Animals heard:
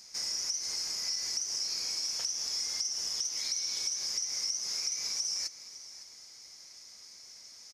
Dusky-capped Greenlet, Hauxwell's Thrush